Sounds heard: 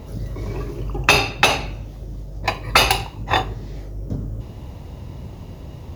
cutlery dishes